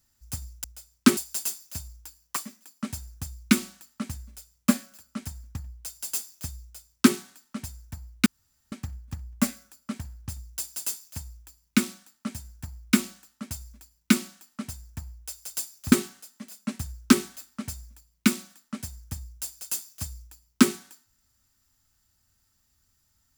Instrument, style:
drum kit, neworleans